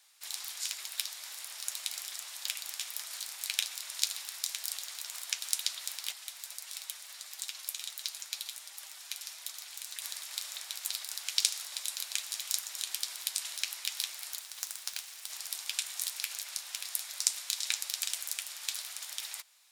AMB M City Rain Courtyard
This is rain falling in the courtyard of my apartment building.
Recorded with: AT 4073a, Sound Devices 702t
city, splash, splatter, water